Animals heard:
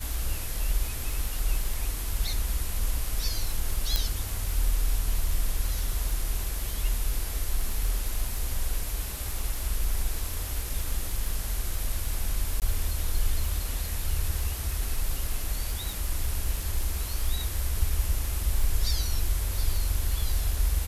Hawaii Amakihi